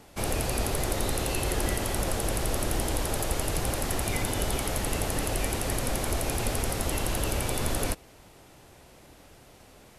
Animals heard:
Wood Thrush